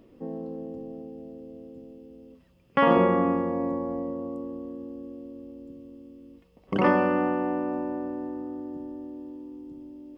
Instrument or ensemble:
electric guitar